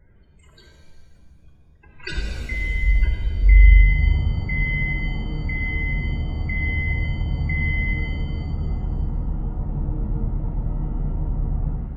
starting honda
Starting up a late model Honda Civic, from inside the passenger compartment. Includes air circulation blower and seatbelt warning beep. Some nice rumbly bass. Recorded on an H4, internal mics, normalized in Goldwave.